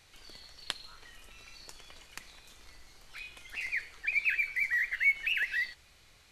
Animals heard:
Iiwi, Red-billed Leiothrix